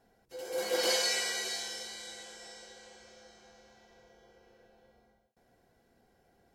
CYMBAL crescendo0POINT7secpeakMS
Mid/Side Crashes, Variation #4
drums, percussion, crash-cymbal, stereo, crescendo, DD2012, crash, 1-shot, mid-side